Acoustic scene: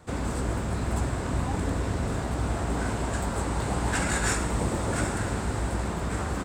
street